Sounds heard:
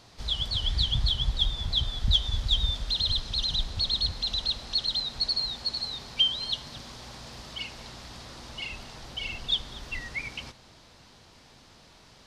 bird vocalization and bird call and bird song, bird, wild animals, animal